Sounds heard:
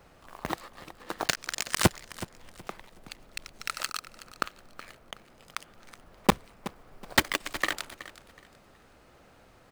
crack